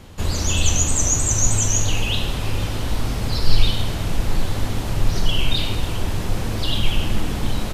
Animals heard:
Black-and-white Warbler, Red-eyed Vireo